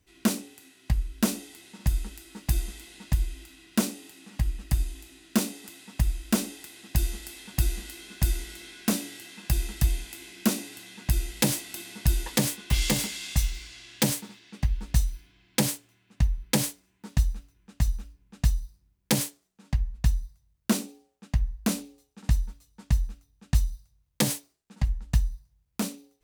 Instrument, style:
drum kit, hiphop